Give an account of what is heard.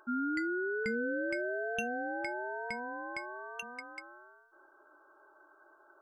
BRASSEUR Justine 2020 2021 ET
For this sound, I added a 2000Hz sinusoidal tone which I reduced the speed. I added a resonance sound that I repeated 3 times and increased the speed of the last one with a sliding stretch effect. I also added a chirping sound with an echo in the back.
supernatural, magical, mystical